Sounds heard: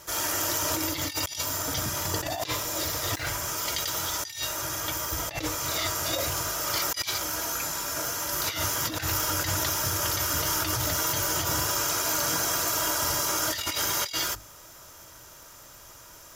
cutlery dishes, running water